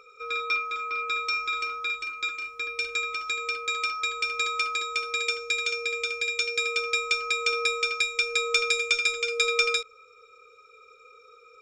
Positive status.
E-drum plus Al-gong. Condensator mic
sense, status, mood, feelings